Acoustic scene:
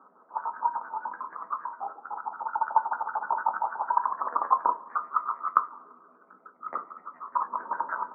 restroom